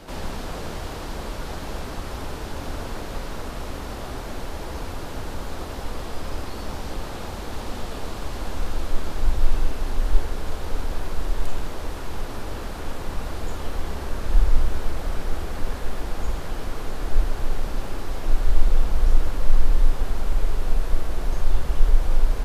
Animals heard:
Black-throated Green Warbler